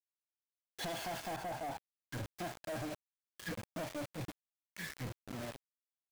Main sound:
laughter